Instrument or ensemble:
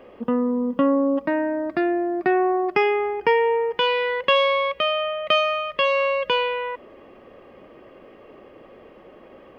electric guitar